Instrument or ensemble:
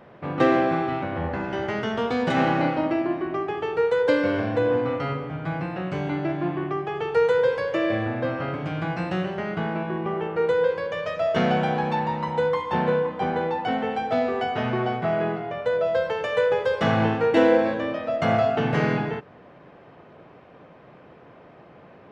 solo piano